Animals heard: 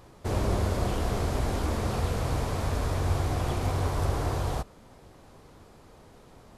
Red-eyed Vireo